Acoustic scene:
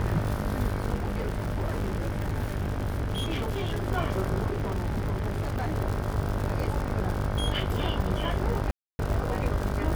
bus